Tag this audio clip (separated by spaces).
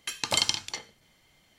crash chaotic clatter